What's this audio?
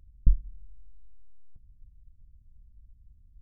808 Deep kick
808 deep low kick
808, bass, beat, deep, drum, hip, hop, kick, low, percussion, rap, thump, trap